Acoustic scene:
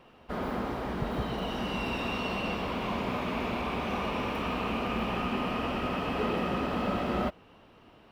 subway station